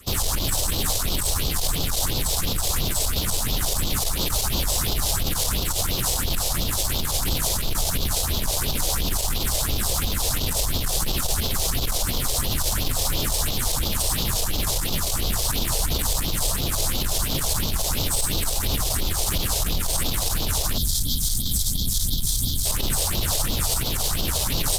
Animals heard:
Golden-crowned Kinglet